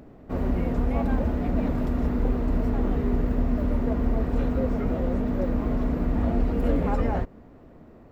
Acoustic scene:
bus